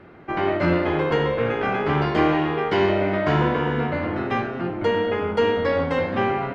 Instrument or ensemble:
solo piano